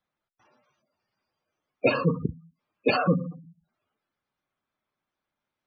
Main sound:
cough